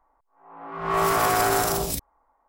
FX time unfreeze
A magical time unfreeze.